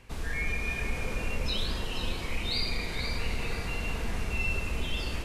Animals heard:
Iiwi, Red-billed Leiothrix